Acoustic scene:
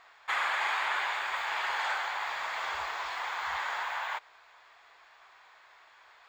street